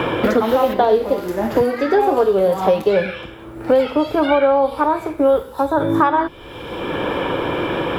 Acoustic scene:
crowded indoor